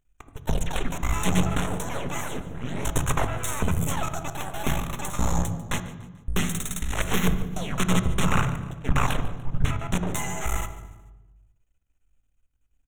weird sounds with my voice.